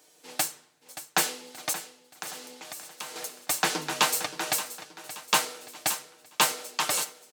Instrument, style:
drum kit, funk